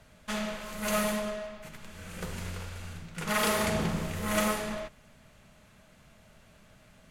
14 Moving school desk
Moving school desk
desk, school